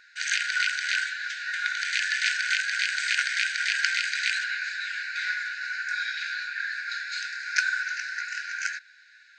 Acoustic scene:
cafe